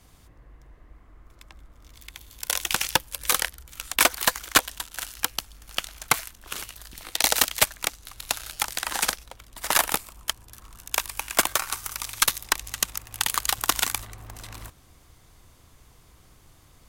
Breaking a sheet of ice underfoot. Recorded using a pair of Soundman OKM microphones (dangled) and into a Sony PCM D50.
cracking, frozen, crack, ice